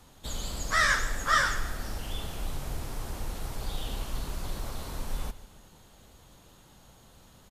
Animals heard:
American Crow, Black-and-white Warbler, Ovenbird, Red-eyed Vireo